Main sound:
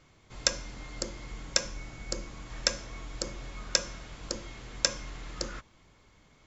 valve